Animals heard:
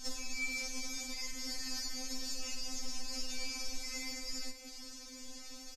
Hauxwell's Thrush, unidentified bird